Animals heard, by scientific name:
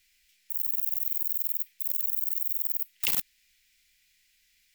Bicolorana bicolor